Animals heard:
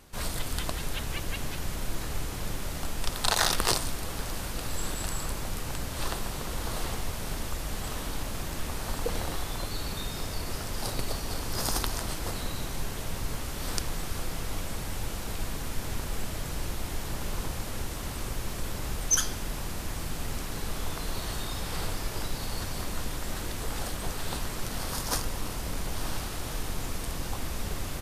Golden-crowned Kinglet, Winter Wren